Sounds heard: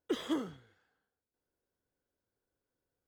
cough, respiratory sounds